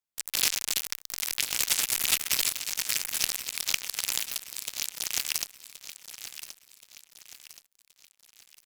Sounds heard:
crumpling and crinkling